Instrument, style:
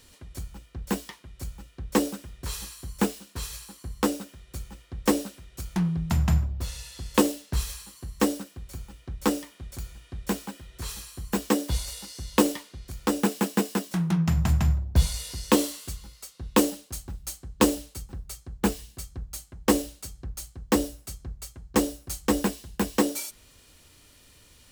drum kit, rock